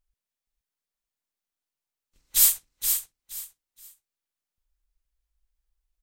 Helmet from spacesuit – taking off
Czech, Panska